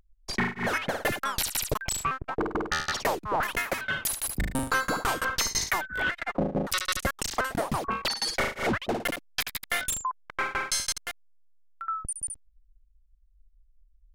Glitch rythme 01
rythme, rhythm